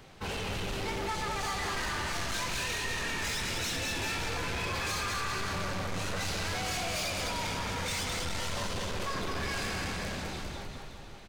Cotorras, pavo, human voices
Call of Peafowl (Pavo real, scientific name: Pavo cristatus), Monk Parakeet (Cotorra, Myiopsitta monachus), human voices and ambient sounds of the zoo.
ZooSonor, animals, Barcelona, voice, Birds, zoo, field-recording, Spain